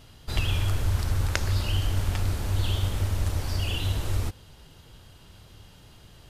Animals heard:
Red-eyed Vireo